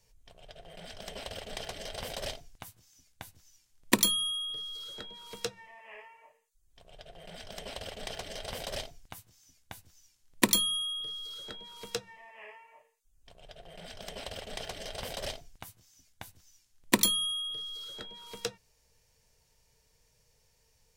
34 hn catmachine
Funny machine sound; machine to make cats to scare rats away without an actual cat. Made with a stapler, a water bottle, a wrench a paper trimmer and a voice imitating a cat.
funny-machine, cat, machine